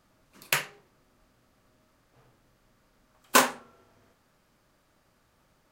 rotary switches boiler room
Stereo recording of two rotary on/off switches in a boiler room connected to some relay. Very decent quiet noise of the boiler room in background. Recorded from approx. 1,5m. Recorded with Sony PCM-D50, built-in mics, X-Y position.